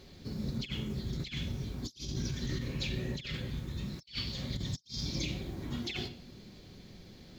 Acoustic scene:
park